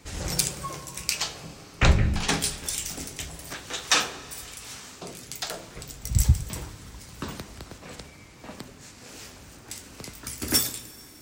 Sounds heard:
door open close, footsteps, keychain